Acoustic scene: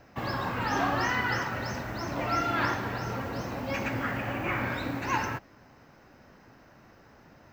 park